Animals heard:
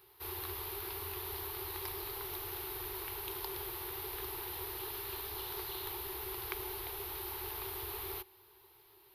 Black-throated Blue Warbler, Ovenbird